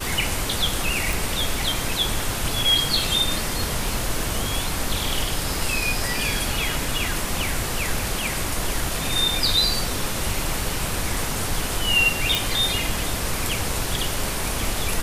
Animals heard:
Black-headed Grosbeak, Hermit Thrush, Orange-crowned Warbler